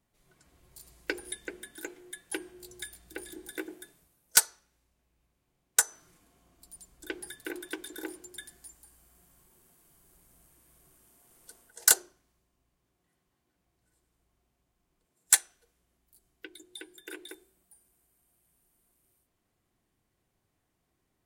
Light switch fluorescent flickering electric bulb BANFF 190107
Fluorescent light fixture flickering on and off.
flicker, fluorescent, light, switch